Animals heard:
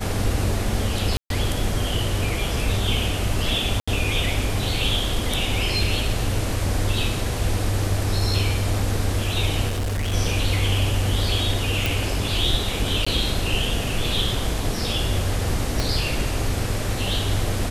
Red-eyed Vireo, Scarlet Tanager